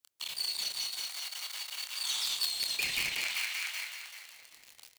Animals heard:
Apapane, Iiwi, Omao, Warbling White-eye